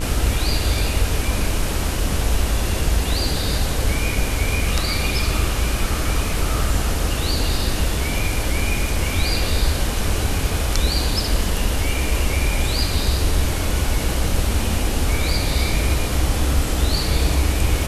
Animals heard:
Eastern Phoebe, Northern Waterthrush, Tufted Titmouse